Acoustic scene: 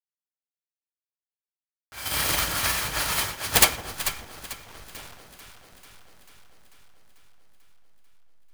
restroom